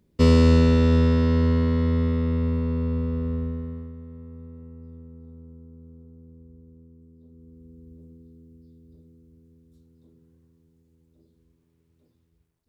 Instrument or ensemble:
harpsichord